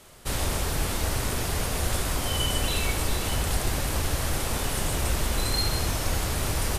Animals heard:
Hermit Thrush